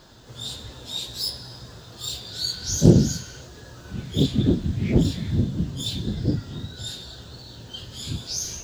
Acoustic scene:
park